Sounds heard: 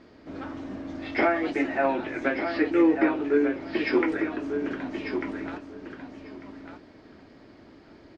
subway and metro and underground, human voice, rail transport, vehicle